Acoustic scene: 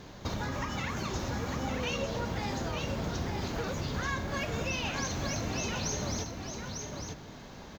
park